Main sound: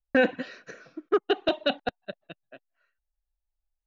laughter